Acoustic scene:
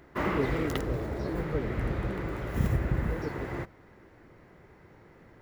residential area